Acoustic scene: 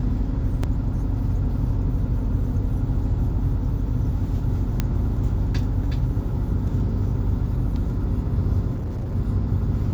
bus